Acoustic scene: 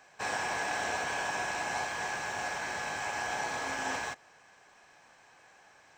subway